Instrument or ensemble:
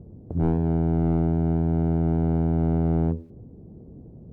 bass tuba